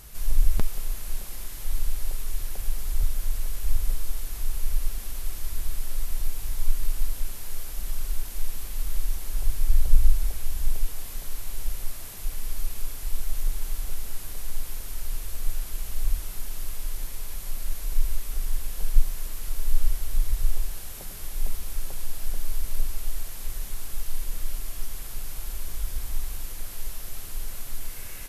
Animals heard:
Clark's Nutcracker